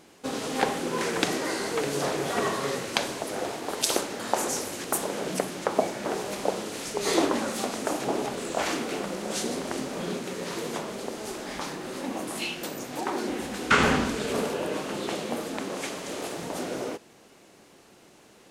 20100404.Brussels.Museum.interior
short take of museum ambiance, with soft talking and footsteps. Recorded inside Royal Museum of Fine Arts, Brussels. Olympus LS10 internal mics
brussels, field-recording, footsteps, museum